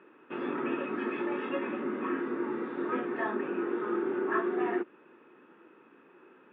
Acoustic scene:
subway